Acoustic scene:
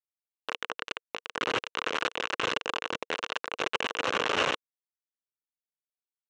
street